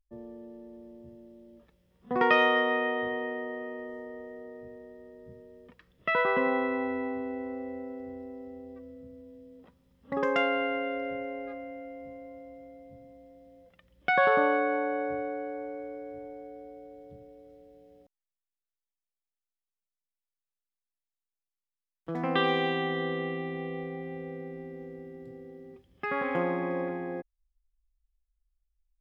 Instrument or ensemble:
electric guitar